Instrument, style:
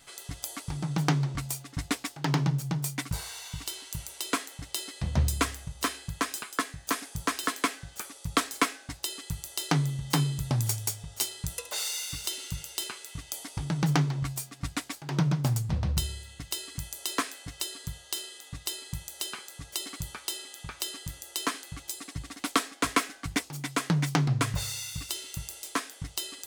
drum kit, latin